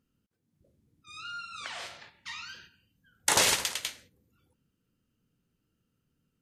creaky wood door close
Creaky wooden door closing.